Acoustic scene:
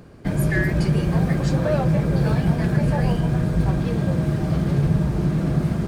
subway